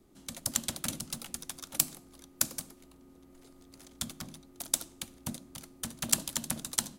Typing pc
typewriter, typing, writer